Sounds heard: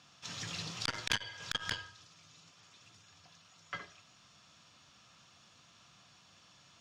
cutlery dishes, running water